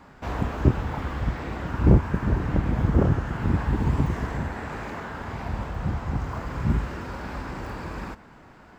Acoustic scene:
street